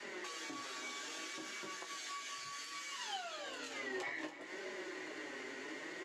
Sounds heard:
vacuum cleaner, wardrobe drawer open close